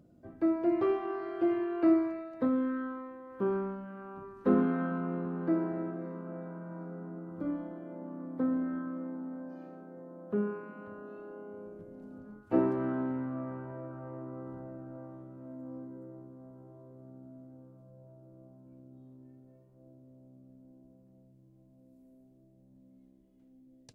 Piano pling
someone who tries to play some tunes. Recorded with ZoomH6.
film, intro, music, outro, piano, short, tune